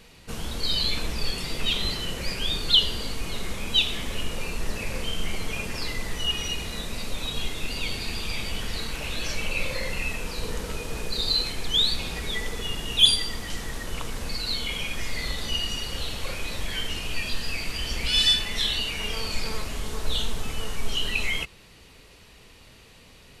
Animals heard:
Apapane, Hawaii Akepa, Iiwi